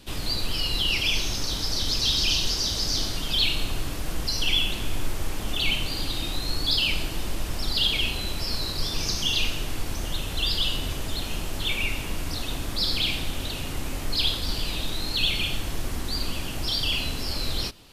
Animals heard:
Black-throated Blue Warbler, Eastern Wood pewee, Ovenbird, Red-eyed Vireo